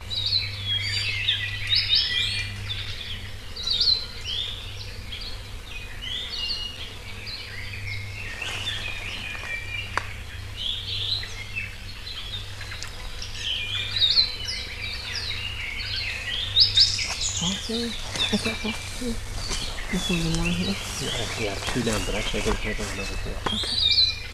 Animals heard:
Apapane, Hawaii Akepa, Iiwi, Red-billed Leiothrix